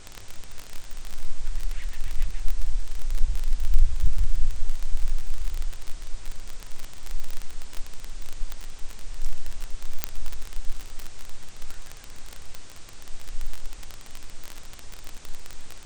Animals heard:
Band-rumped Storm-Petrel